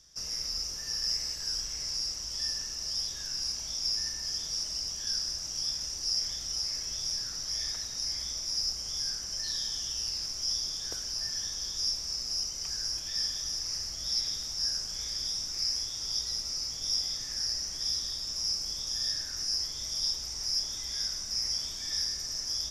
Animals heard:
Black-faced Antthrush, Black-spotted Bare-eye, Dusky-throated Antshrike, Gray Antbird, Piratic Flycatcher